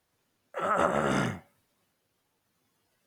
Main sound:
throat clearing